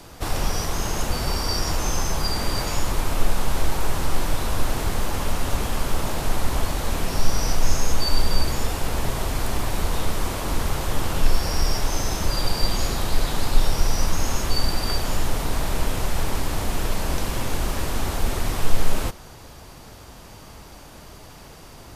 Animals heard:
Black-throated Green Warbler, Ovenbird